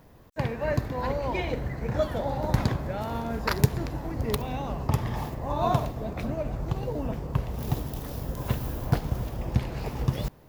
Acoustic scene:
park